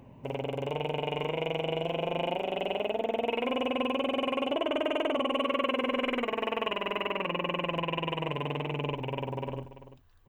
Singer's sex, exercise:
male, scales